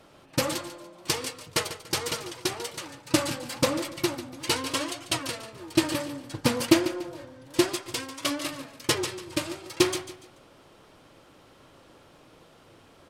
Intonomuri Documentation 02
Recording of students building intonomuri instruments for an upcoming Kronos Quartet performance.
intonomuri, workshop, woodwork